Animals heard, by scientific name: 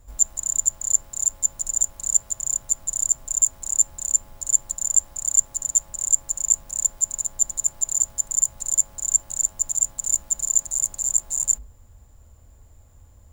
Zvenella geniculata